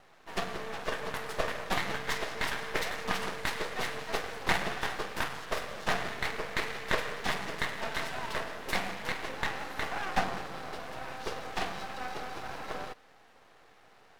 Drums on Middle-eastern holiday
Drums on the street.
drums, east, live, street